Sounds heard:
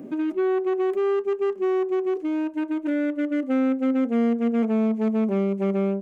wind instrument and woodwind instrument, musical instrument, music